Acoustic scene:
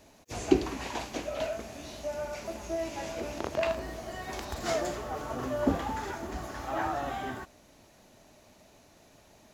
cafe